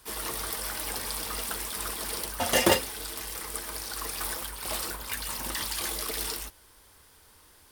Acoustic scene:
kitchen